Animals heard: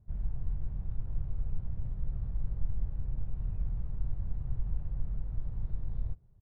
Chestnut-sided Warbler, Ovenbird